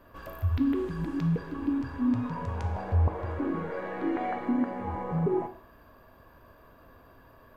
OHC 370 - Bubbly
Bubbly Experimental Beat Liquid Effervescent
Liquid, Beat